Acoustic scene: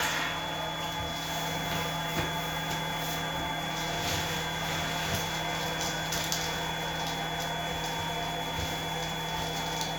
restroom